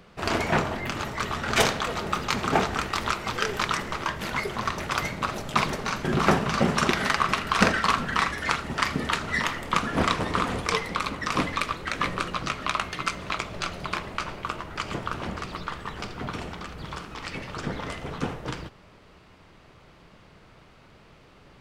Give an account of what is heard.
Cart passing in the streets of Gheorghieni - Romania, 9 AM with dogs and birds.
Recorded with a Zoom H4.
birds, cart, dogs, horse, morning, romania